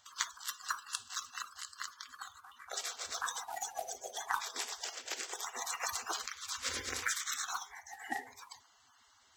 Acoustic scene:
restroom